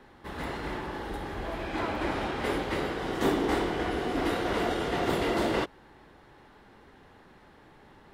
NYC ambient subway station and train approach
A short recording from a station of the NYC subway including a singer or busker. The train arrives and the doors open. Zoom H1
train, NYC, field-recording, busker, metro, transport